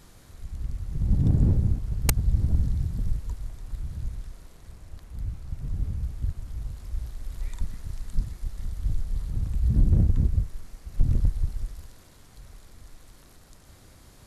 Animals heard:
Mallard